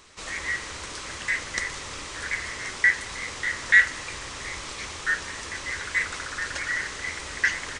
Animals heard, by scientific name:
Boana bischoffi